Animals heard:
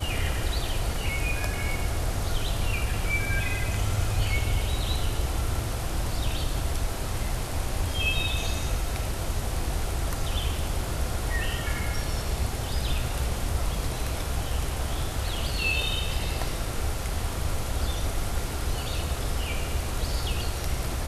Red-eyed Vireo, Wood Thrush